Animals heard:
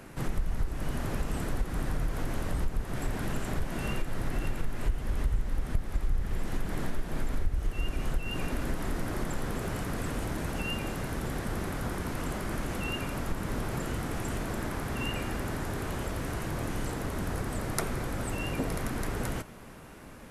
Tufted Titmouse